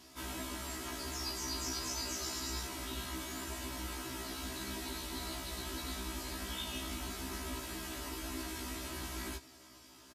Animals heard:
Cedar Waxwing, Nashville Warbler, Ovenbird, Red-eyed Vireo